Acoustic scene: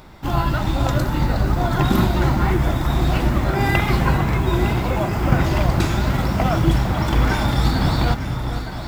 park